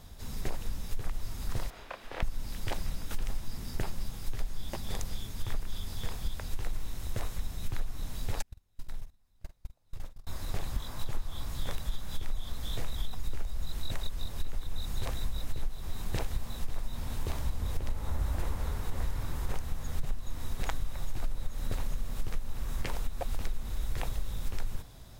walking on the fall street
night, fall, cricket, insects, footstep, walk, footsteps, Japanese, field-recording, Japan, walking, steps